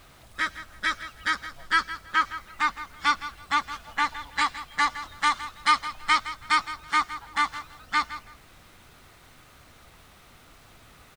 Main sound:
laughter